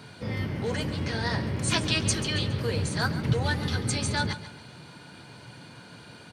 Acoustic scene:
car